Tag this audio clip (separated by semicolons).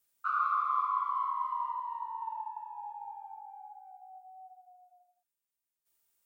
Cry; Scream; Ghostly